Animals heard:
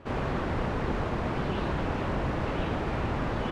Red-eyed Vireo